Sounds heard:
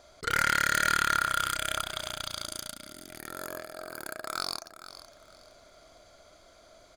burping and eructation